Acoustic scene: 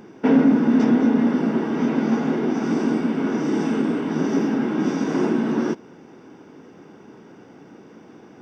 subway